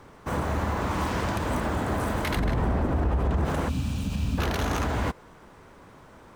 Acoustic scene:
street